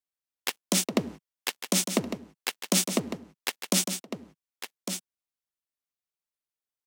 120 bpm kick snare thumper double claps
house, techno, drums, hop, trance, dance, edm, snare, beat, hip, electro